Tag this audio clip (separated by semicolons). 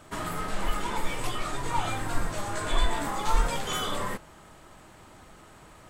Arcade; soundscape; ambience; Machine; computer; coins; Games; Seaside